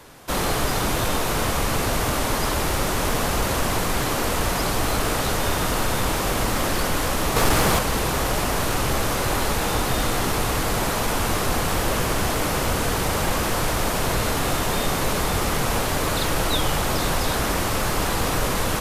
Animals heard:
Dusky Flycatcher, Fox Sparrow, Mountain Chickadee